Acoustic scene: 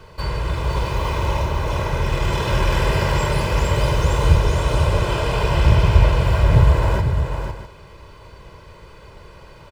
street